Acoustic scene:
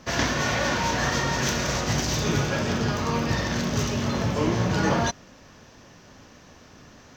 crowded indoor